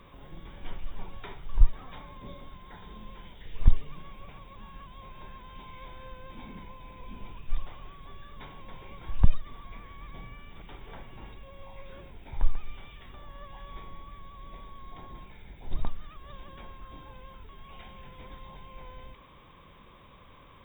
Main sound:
mosquito